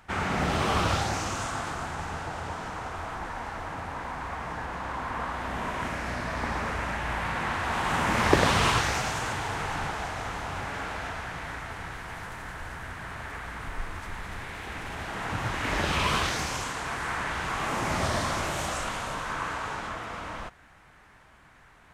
traffic highway light soft car pass bys over dividers nearby kinda ghostly Mercier Bridge3
dividers, Bridge, highway, pass, traffic, Mercier, car, soft, ghostly, bys, light